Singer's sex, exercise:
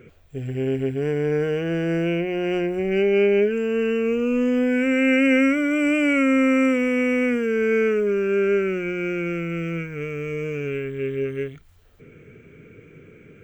male, scales